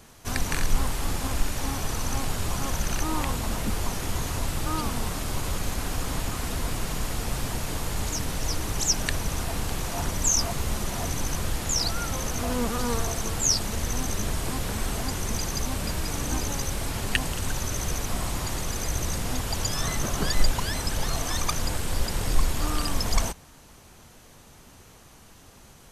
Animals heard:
Egyptian Goose